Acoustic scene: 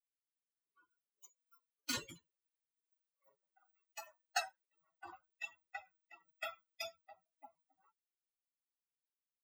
kitchen